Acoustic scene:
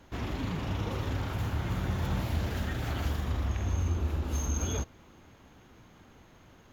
street